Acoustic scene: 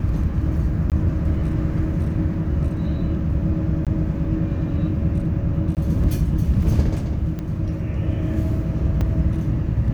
bus